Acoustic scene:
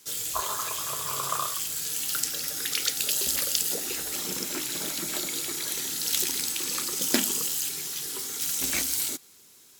restroom